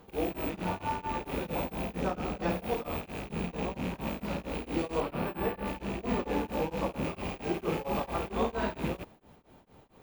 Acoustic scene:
cafe